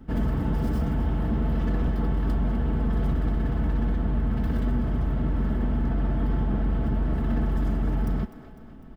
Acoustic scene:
bus